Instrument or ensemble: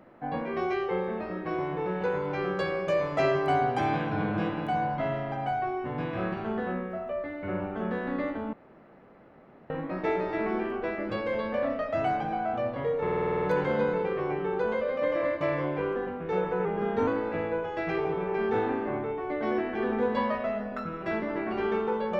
solo piano